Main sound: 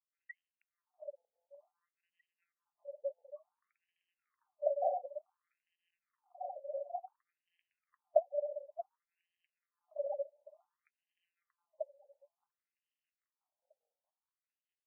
mosquito